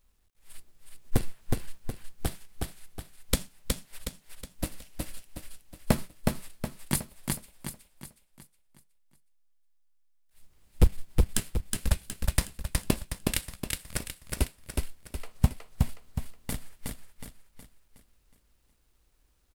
catching and throwing the ball